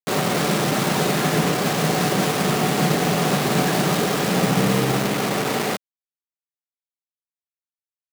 30.04.2018 podlewanie drzew wrocławska
30.04.2018: noise produced by the water-cart on Wrocławska street. Recorder Marantz PMD661MKII + shure vp88.
center, city, field-recording, noise, Poland, Poznan, pump, street, tractor, water, water-cart